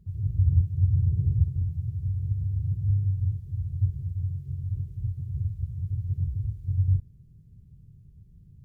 508 Horse power Chevy Camero random engine revs pulls in and parks revs again.
Idle, parking, Engine, Rev